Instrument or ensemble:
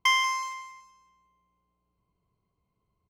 clavisynth